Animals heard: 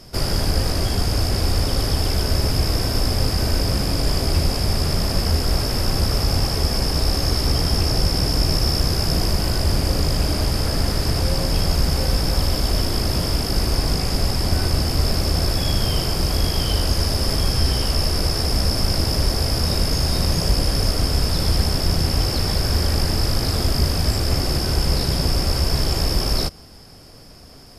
American Goldfinch, Blue Jay